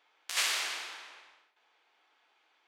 I loaded a slew of random IR files into Kontakt, played them through other IRs and into the Plate140, FairChild670, and Neve1073 plug ins off the UAD card. Then I selected 5 good hits and applied Logic's offline compression and destructive fade envelopes. I loaded them into Space Designer and it produces deep/bright/spacious reverbs.
reverb, uad, convolution